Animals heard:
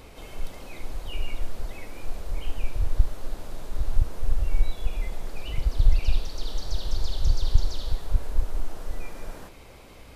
American Robin, Ovenbird, Wood Thrush